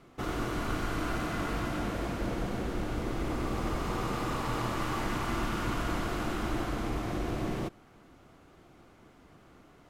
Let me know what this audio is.
Inertia, Woods, Crows.
Crows, Inertia, Woods